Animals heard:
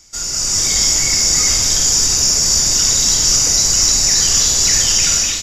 Buff-breasted Wren, unidentified bird